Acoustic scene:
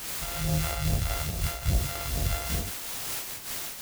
residential area